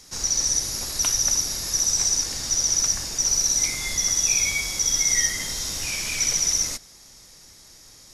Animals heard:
Amazonian Grosbeak, Cinnamon-throated Woodcreeper, Fasciated Antshrike, Hauxwell's Thrush